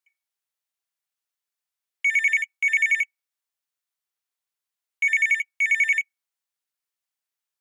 Phone Old Landline Ringing
Old (circa 90s I think) Telecom NZ landline ringing. Recorded with Zoom H4n.